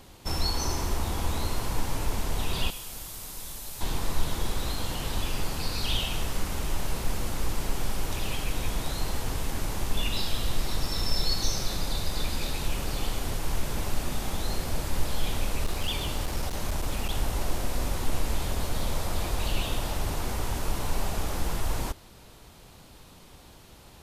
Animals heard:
Black-throated Green Warbler, Eastern Wood pewee, Northern Flicker, Ovenbird, Red-eyed Vireo